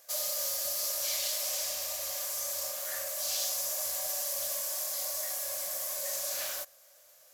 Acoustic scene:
restroom